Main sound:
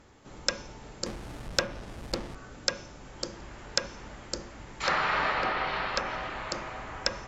valve